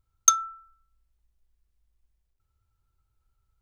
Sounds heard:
marimba and xylophone, mallet percussion, percussion, musical instrument, music